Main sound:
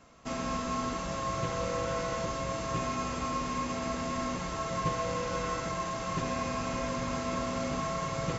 slide rail